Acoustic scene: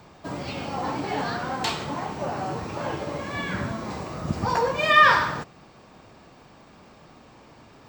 park